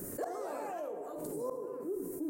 Small crowd being startled